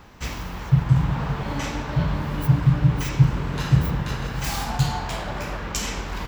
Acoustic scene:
cafe